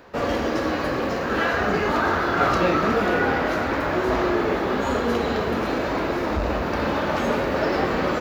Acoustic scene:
crowded indoor